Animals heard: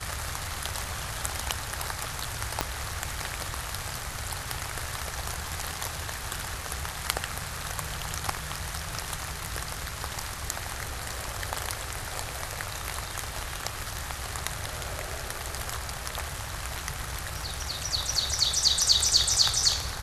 Ovenbird